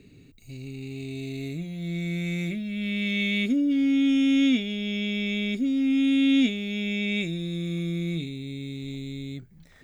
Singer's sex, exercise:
male, arpeggios